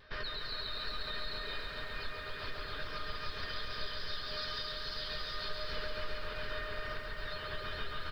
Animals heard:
Blue-headed Vireo, Ovenbird, Winter Wren